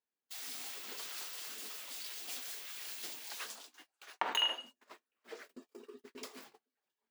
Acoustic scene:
kitchen